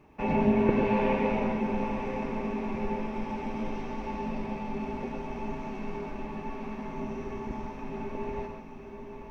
Contact Mic SDR Bridge Traffic Barrier 04
This is a collection of sounds gathered from the SDR Bridge in Newport, UK.
I had the chance to borrow a contact microphone from a very generous and helpful friend of mine.
Having not used one before, I could not believe the amount of micro sounds it picked up from my finger movements. Movements I couldn't even feel myself make. So I apologise in advance for the light tap every now and again. Still quite interesting to listen to and know where to scout for next time.